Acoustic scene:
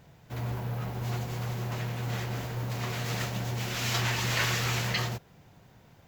restroom